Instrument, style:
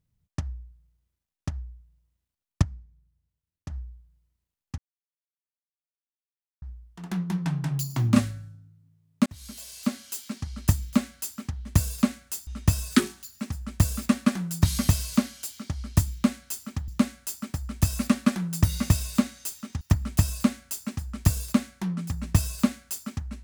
drum kit, jazz